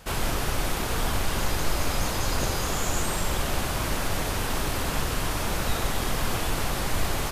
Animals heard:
Black-capped Chickadee, Blackburnian Warbler